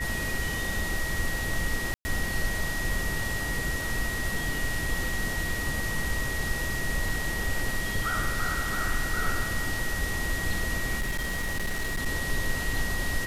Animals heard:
American Crow, Hermit Thrush